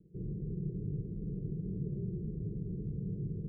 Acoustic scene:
bus